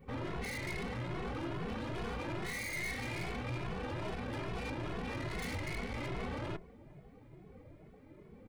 Train Whistle
This is a recording I made of the train conductor blowing his whistle. Made with a Rode NT4 hooked upto a Zoom H4n
Wynyard, Whistle, Conductor, Train, Station